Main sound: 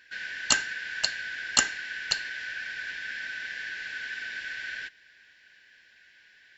valve